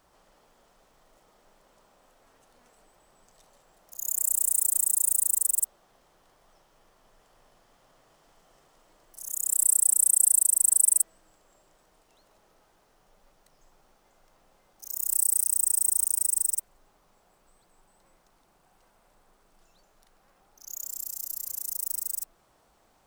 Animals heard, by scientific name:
Pholidoptera littoralis